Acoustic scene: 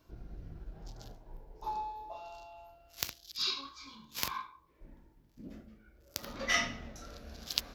elevator